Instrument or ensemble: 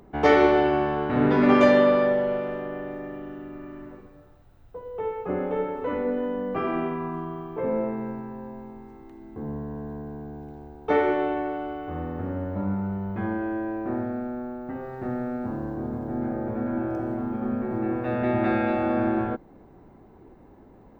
solo piano